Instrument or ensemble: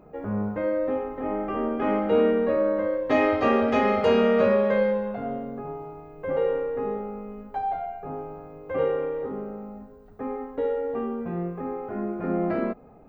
solo piano